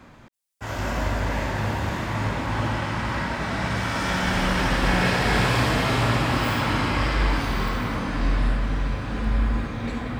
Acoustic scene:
street